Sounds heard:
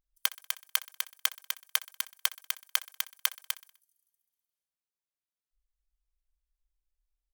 clock, mechanisms